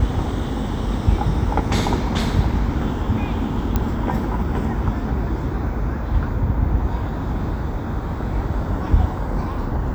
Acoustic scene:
residential area